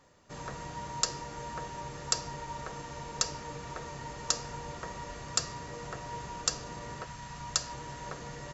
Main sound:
valve